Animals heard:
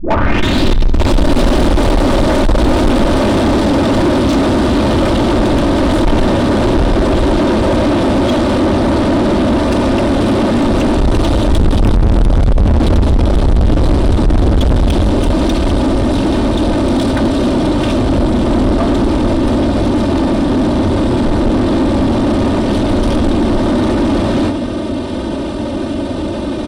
Canada Goose